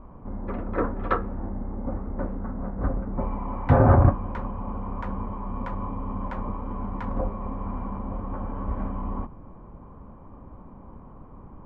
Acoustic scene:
kitchen